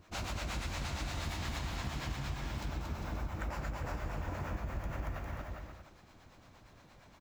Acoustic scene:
residential area